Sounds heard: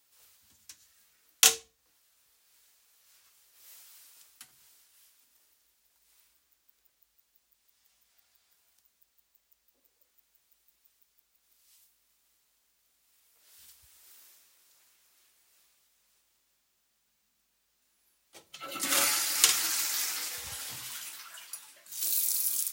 running water, toilet flushing